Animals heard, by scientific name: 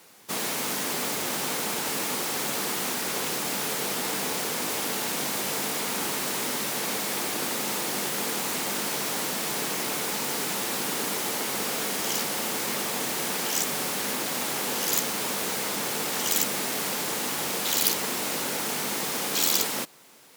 Chorthippus brunneus